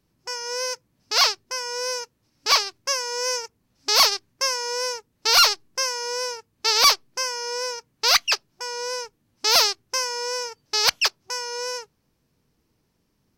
Squeaky Toy 10
Made by squeezing a squeaky toy
sound-effect, garcia, sac